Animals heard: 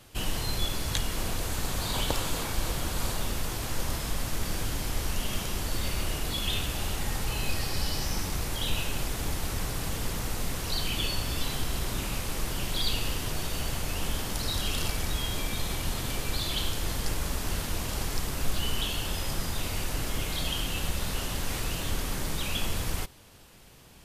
Black-throated Blue Warbler, Hermit Thrush, Red-eyed Vireo, Scarlet Tanager, Yellow-bellied Sapsucker